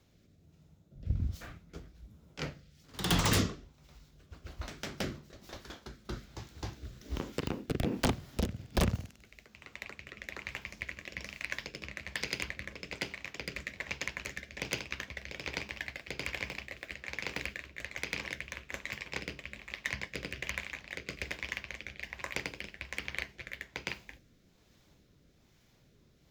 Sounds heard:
door open close, footsteps, keyboard typing